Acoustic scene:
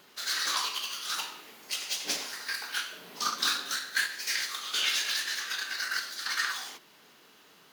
restroom